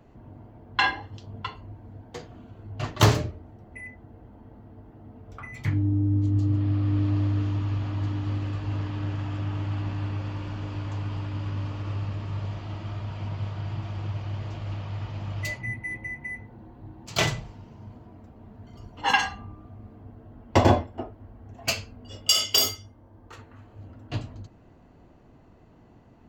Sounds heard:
cutlery dishes, microwave